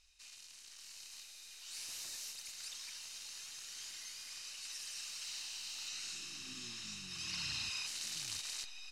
dark full drone with a light varying drone in the foreground; done with Native Instruments Reaktor and Adobe Audition